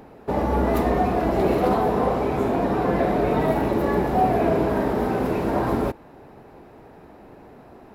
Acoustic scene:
crowded indoor